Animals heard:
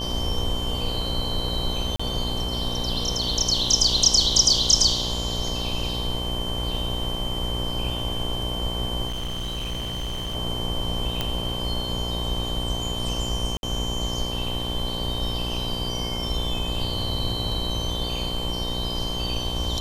Blackburnian Warbler, Hermit Thrush, Northern Parula, Ovenbird, Red-eyed Vireo, Winter Wren